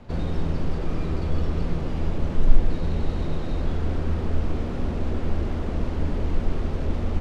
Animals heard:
American Crow, Winter Wren